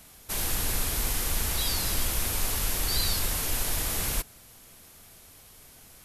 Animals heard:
Hawaii Amakihi